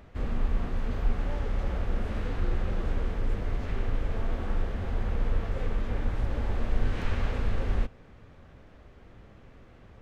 Marseille (distant)
City, Distant, Marseille